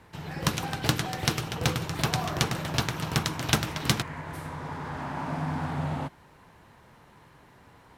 Boxing gym sounds: Speedbag, heavy bags, punching mitts, sparring, round timer bells, traffic passing open garage-bay doors. Recorded with a Zoom at a traditional boxing gym. Zoom recorder.